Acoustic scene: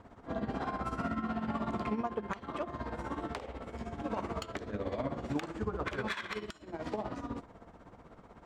restaurant